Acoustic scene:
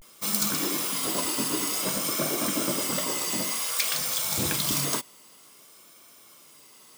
restroom